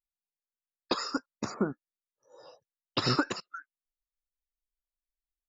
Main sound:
cough